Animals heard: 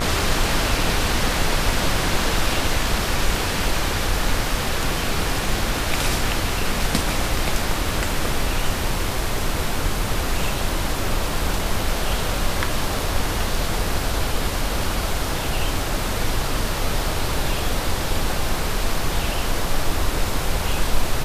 Red-eyed Vireo